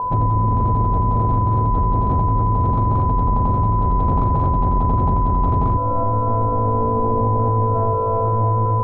sunvox ambient record